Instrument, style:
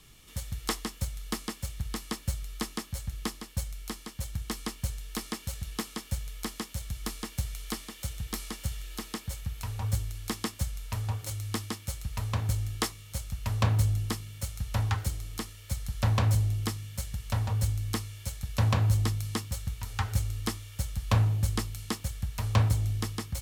drum kit, afrobeat